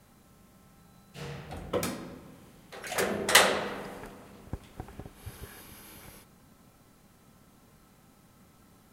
old elevator door open close
An old elevator door closing and opening a few times. Good for cutting out bits from. Recorded with Zoom H4n, close.